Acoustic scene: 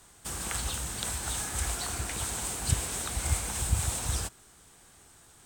park